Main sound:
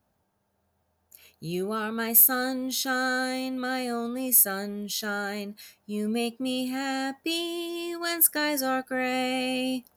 sigh